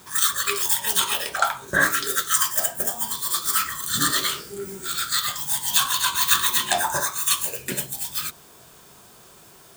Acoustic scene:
restroom